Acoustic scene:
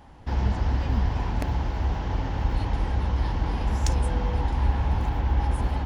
car